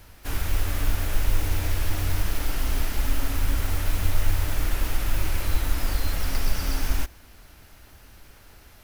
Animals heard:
Black-throated Blue Warbler